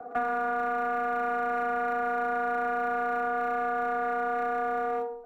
One of several multiphonic sounds from the alto sax of Howie Smith.
smith, multiphonic, sax, howie